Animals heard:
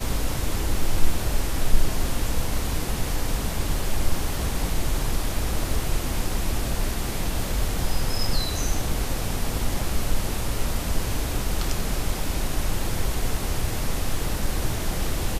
Black-throated Green Warbler